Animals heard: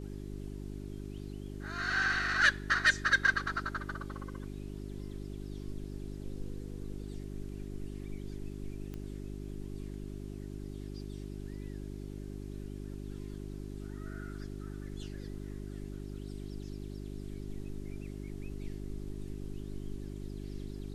Chinese Hwamei, Erckel's Francolin, Hawaii Amakihi, Red-billed Leiothrix